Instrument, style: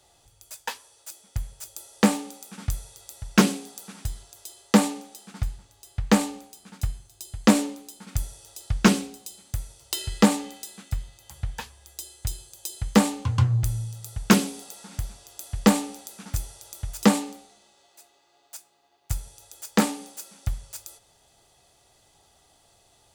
drum kit, rock